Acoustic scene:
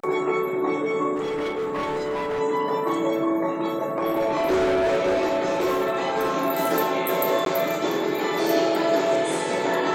subway station